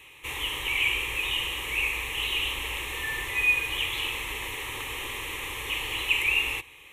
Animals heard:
Hermit Thrush, Ovenbird, Red-eyed Vireo, Scarlet Tanager